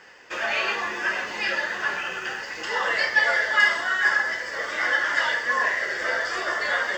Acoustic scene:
crowded indoor